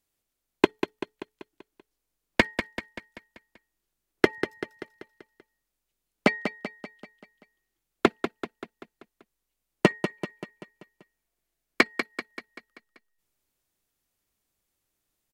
Pickaxe Striking Rock
A dual mono recording of a pickaxe striking a rock which is lying on soil, after 20s it strikes granite bedrock.. Rode NTG-2 > FEL battery pre-amp > Zoom H2 line in
dry, tool-steel, pickaxe, field-recording, rock, digging, mono, pickax, bedrock, granite